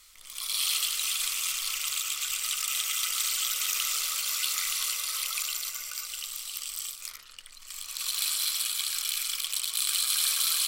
rain stick
soft and slow rain
I used this sound in the production of the album NEXT.
percussion, rain, rainstick, slow, soft, weather